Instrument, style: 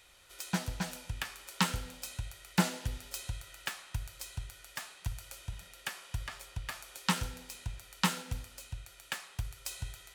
drum kit, latin